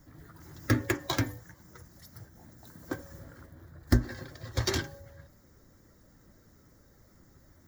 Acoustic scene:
kitchen